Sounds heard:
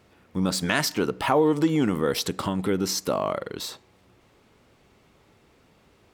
male speech and man speaking, speech, human voice